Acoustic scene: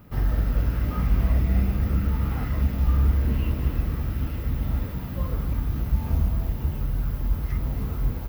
residential area